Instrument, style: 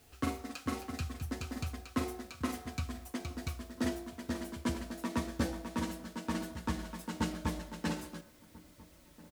drum kit, latin